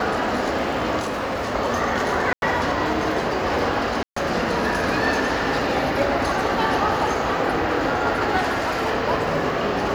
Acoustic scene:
crowded indoor